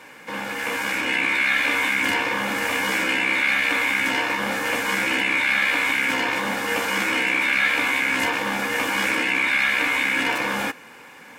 Concrete mixer Front
Concrete mixer, running outside, recorder with a Zoom H2n, Front
concrete, front, mixer, surround